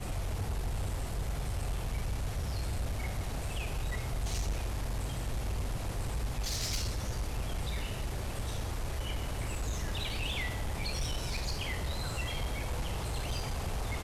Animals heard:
Gray Catbird